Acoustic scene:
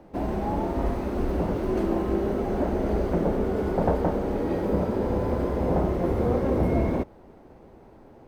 subway